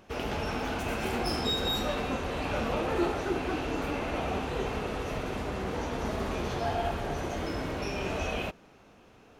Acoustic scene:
subway station